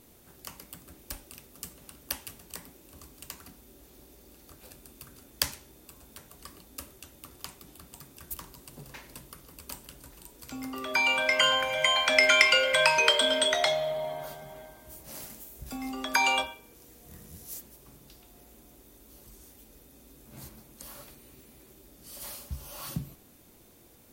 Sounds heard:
keyboard typing, phone ringing